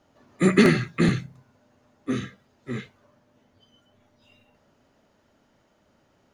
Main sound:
throat clearing